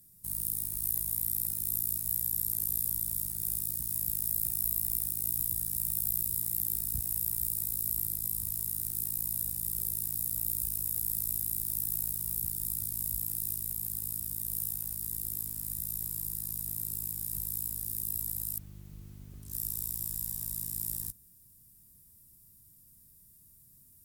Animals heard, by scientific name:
Roeseliana roeselii